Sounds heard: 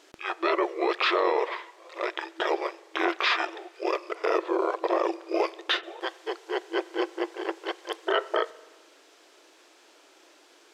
laughter, human voice